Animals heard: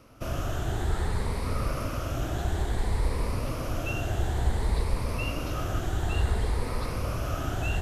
American Crow, Red-winged Blackbird